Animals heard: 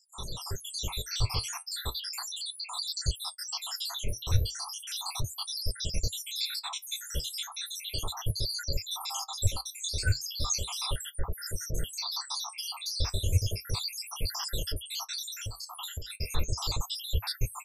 Chestnut-capped Brushfinch